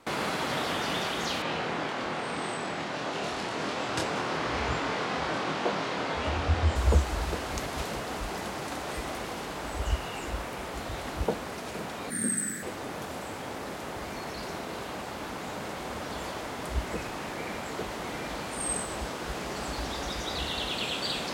Forest atmosphere with birds in the background
This sound recording i made during a little walk in the forest
ambiance, ambient, Forest